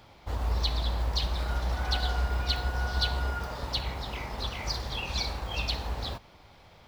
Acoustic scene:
park